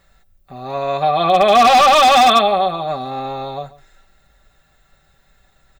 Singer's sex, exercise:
male, scales